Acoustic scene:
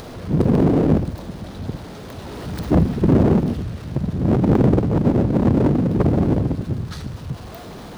residential area